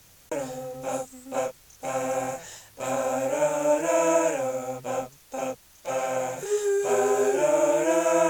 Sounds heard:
human voice